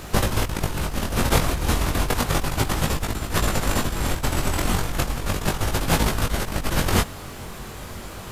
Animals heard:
Golden-crowned Kinglet